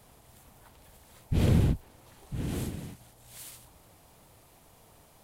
Cows Grunting and Eating
I needed a sound of cows chewing. So I went driving around in the countryside and found some cows close to a road that were eating in a trough. I put my mic close to them while they munched away. Sometimes they licked the microphone I was so close!